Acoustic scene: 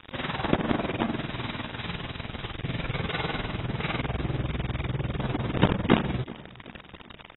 elevator